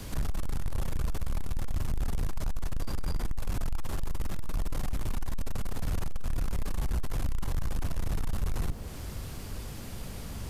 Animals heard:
Black-throated Green Warbler